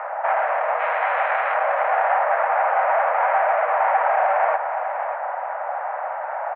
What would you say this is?
Snowy day, ambience
06.01.2016, outside
Snowy evening ambience.
Recorded with a crude DIY binaural microphone and a Zoom H-5.
Cut and transcoded with ocenaudio.
ambient, background-sound, raw, snow, winter